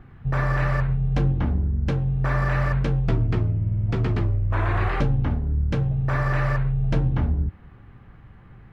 This is part of the Electro Experimental. One for the Boominator. This was created from scratch by myself using openMPT software and a big thanks to their team.
- recorded and developed August 2016. I hope you enjoy.
ambient, bass, beat, Bling-Thing, blippy, bounce, club, dance, drum, drum-bass, dub, dub-step, effect, electro, electronic, experimental, game, game-tune, gaming, glitch-hop, hypo, intro, loop, loopmusic, rave, synth, techno, trance, waawaa